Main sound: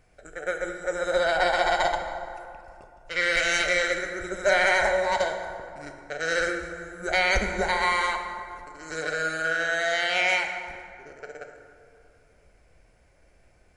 cow moo